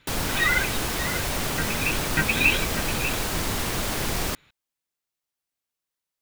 Creepy Guitar-Medium delay
Some spooky sound effects created by using my guitar and a vintage analog delay unit. Medium delay.
delay, guitar